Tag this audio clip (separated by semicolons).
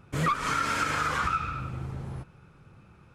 screech; squeal; tire